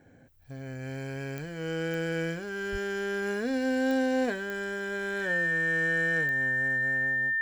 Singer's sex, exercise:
male, arpeggios